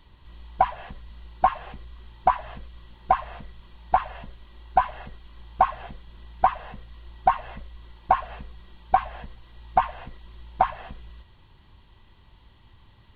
CTI Cryocooler Supply Hose
Contact microphone recording of the supply side hose on a CTI cryocooler
Mono, Industrial